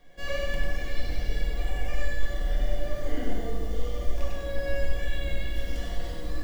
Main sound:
mosquito